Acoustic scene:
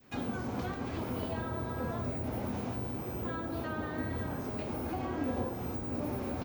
cafe